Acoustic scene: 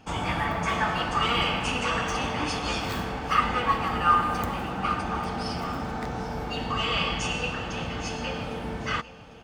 subway station